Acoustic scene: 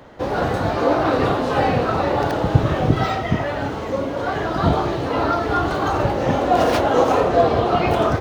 subway station